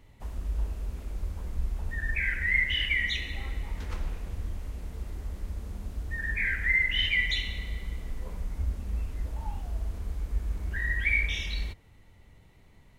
The best time of year to record those blackbirds is the springtime. This track was recorded in the middle of April.
For this I use some Panasonic microphone capsules, I had fixed to a board, which are about 50 cm apart, covered with a DIY windshield, the rather good FEL Battery Microphone Amplifier BMA1 and the iriver ihp-120 recorder.